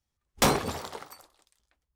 Glass Break 1
A large glass bottle shattering.
burst, shatter, glass